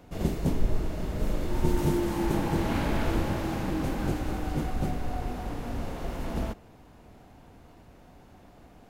Waiting for the metro in the station, ambulance or police in the background. Metro coming to the station. Speaker announcing metro coming in Korean and English. Speaker information in the background.
20120122